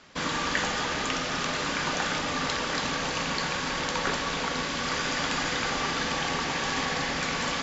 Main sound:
pump